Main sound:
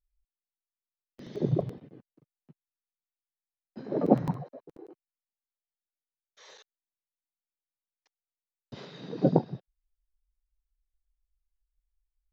sigh